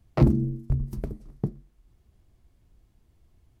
Balloon Weird Noise
Weird Balloon noise - Zoom H2
balloon, pitch-up